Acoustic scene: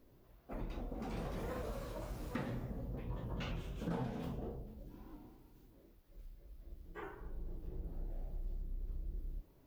elevator